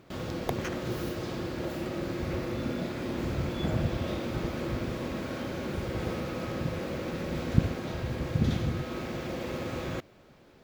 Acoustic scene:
subway station